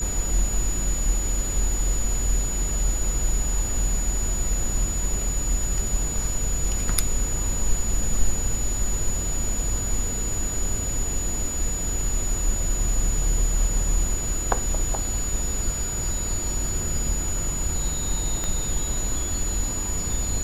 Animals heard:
Winter Wren